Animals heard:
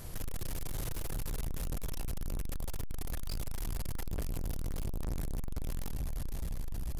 Hawaii Amakihi